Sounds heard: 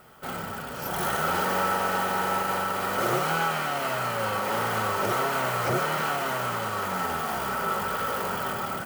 motor vehicle (road), vehicle